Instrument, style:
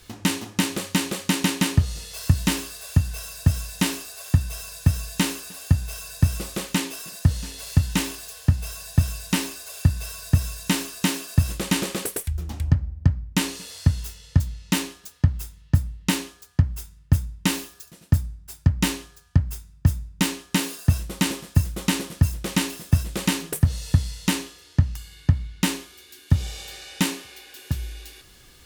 drum kit, rock